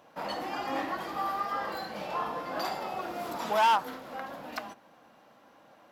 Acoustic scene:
crowded indoor